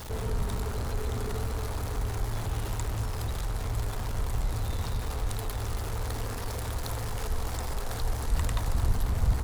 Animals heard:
Red-winged Blackbird